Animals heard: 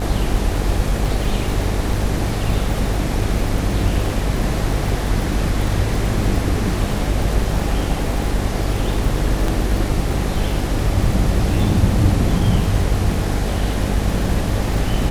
Red-eyed Vireo